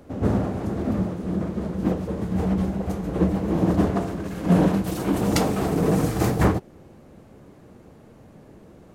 Recycle plastic blue trash bin pulling dragging edlarez vsnr
Recycle plastic big blue trash bin, pulling, dragging, edlarez vsnr
bin, dragging, garbage, pull, push, recycle, recycling, trash-bin, trashcan